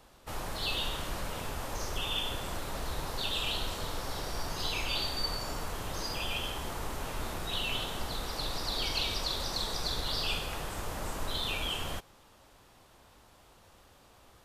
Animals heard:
Black-throated Green Warbler, Ovenbird, Red-eyed Vireo